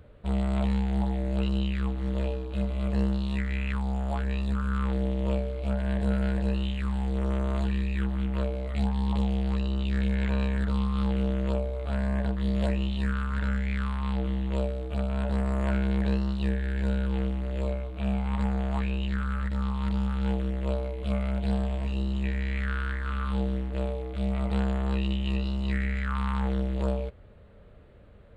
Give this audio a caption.
didge drone-rhythms
Several rhythms, spontaniously played on a didgeridu tuned in C major. No effects added, no edits made. Recorded with Zoom H2n and external Sennheiser mic. Perhaps useful as a background sound.
The money will help to maintain the website:
didgeridoo, natural, rhythm, didgeridu